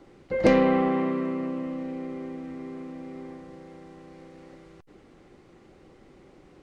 A file I made by recording myself playing two chords on a piano. Great for replacing Window's sounds.
system-sounds, ta-da, piano